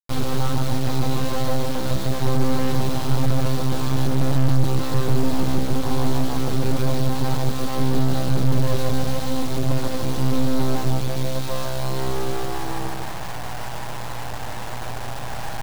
A synth sound with lots of distortion and wha.